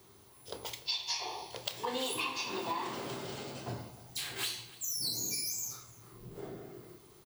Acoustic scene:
elevator